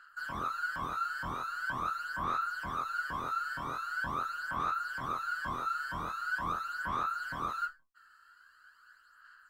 Alien Base Siren - 48-24-mono
A kind of alien base alarm siren
Effect, Siren, Ambiance, Base, Film, Alarm, Noise, Movie, Alien